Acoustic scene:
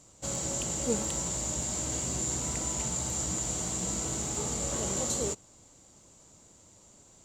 cafe